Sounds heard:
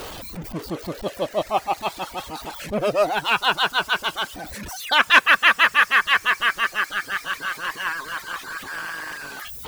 laughter, human voice